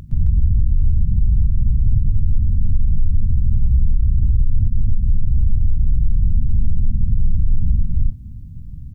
ambient loop2
Ambient space noise, made from a recording of me blowing into a microphone.